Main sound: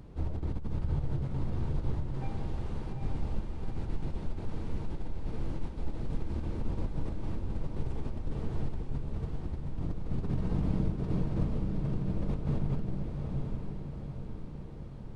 bus